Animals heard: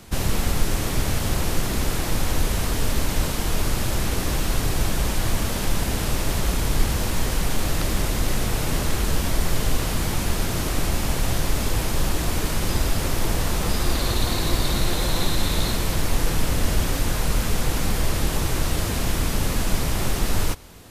Hairy Woodpecker